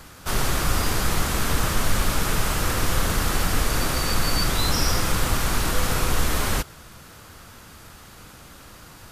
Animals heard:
Black-throated Green Warbler, Mourning Dove